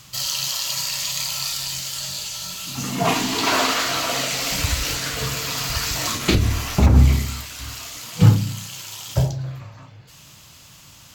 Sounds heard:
door open close, running water, toilet flushing